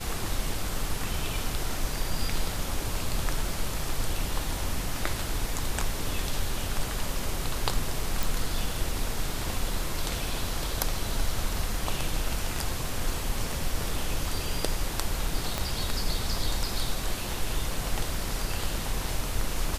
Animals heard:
Black-throated Green Warbler, Ovenbird, Red-eyed Vireo